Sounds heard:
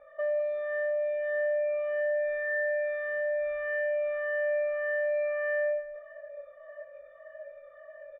wind instrument and woodwind instrument, musical instrument, music